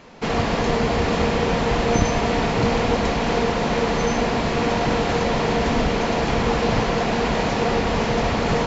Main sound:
fan